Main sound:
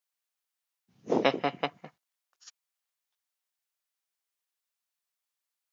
laughter